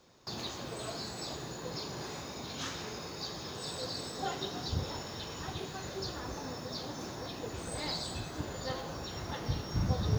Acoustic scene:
residential area